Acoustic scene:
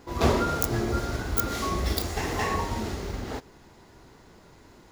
cafe